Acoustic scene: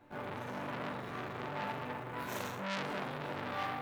cafe